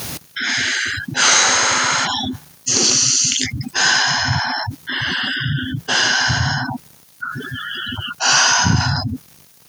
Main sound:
sigh